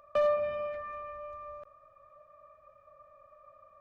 Part of a series of piano notes spanning one octave.
notes, note, keyboard-note, d, piano-note, piano, keyboard, piano-notes, keyboard-notes